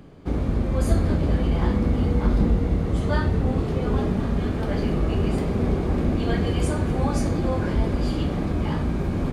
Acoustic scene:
subway